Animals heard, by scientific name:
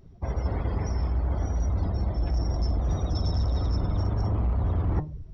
Xenogryllus marmoratus